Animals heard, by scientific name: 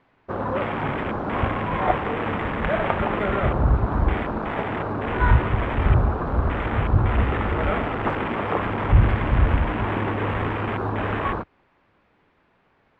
Atrapsalta encaustica